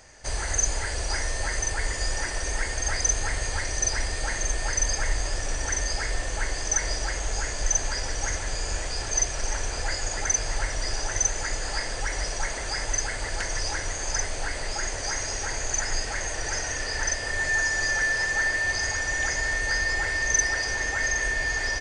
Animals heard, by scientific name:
Leptodactylus notoaktites